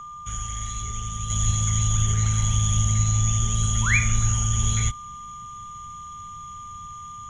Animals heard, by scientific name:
Leptodactylus fuscus